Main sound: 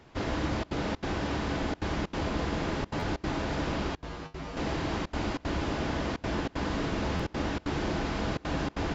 fan